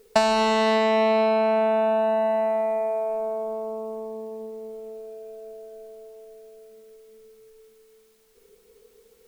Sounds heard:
keyboard (musical), musical instrument, music